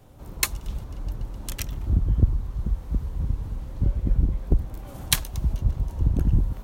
Breaking of a branch